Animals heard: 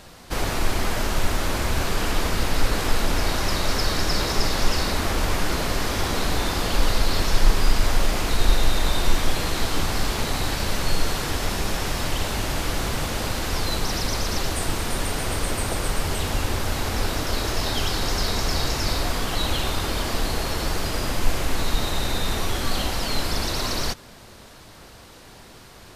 Black-throated Blue Warbler, Ovenbird, Red-eyed Vireo, Winter Wren